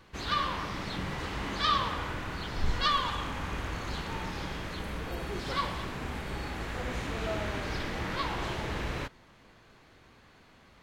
traffic medium distant port Marseille, France +birds seagulls and occasional close throaty car pass MS
distant, France, Marseille, medium, port, traffic